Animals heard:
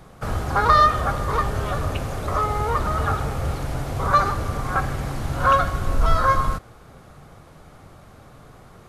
Canada Goose